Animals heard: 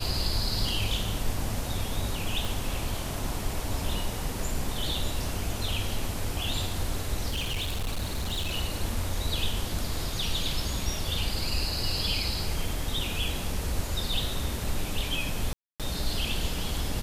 Brown Creeper, Eastern Wood pewee, Pine Warbler, Red-eyed Vireo